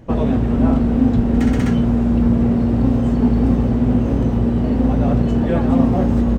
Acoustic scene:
subway